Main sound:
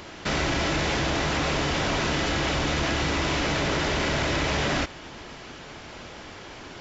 fan